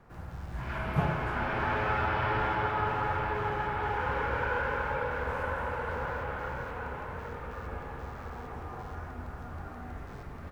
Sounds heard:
race car and auto racing, car, motor vehicle (road), vehicle